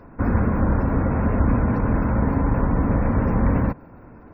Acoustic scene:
bus